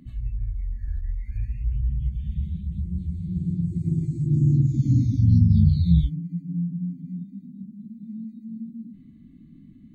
spaceport operator number one five zero
layered sounds of spacecraft coming and going, futuristic space port or something like that.
Enjoy, use anywhere. Send me a comment if you want! I'd like some feedback.
landing, taking-off, space, spacecraft, panning, soundscape, audacity